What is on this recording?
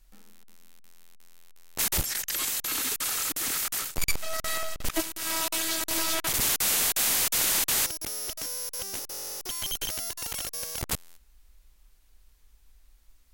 more data noise
computer, data